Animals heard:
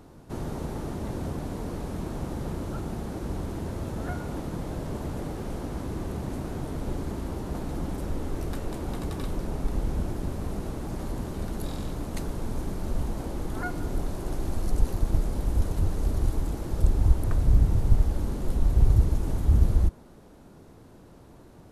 Canada Goose